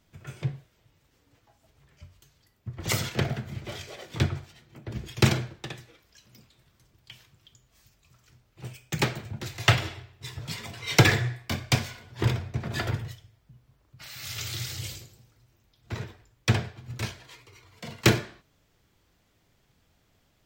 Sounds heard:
cutlery dishes, running water